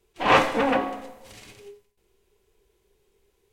Glass Windows Squeaking
In a basement I recorded noises made with a big glass plate. Rattling, shaking, scraping on the floor, etc. Recorded in stereo with Rode NT4 in Zoom H4 Handy Recorder.
glass, move, movement, moving, plate, rumble, rumbling, scraping, screech, window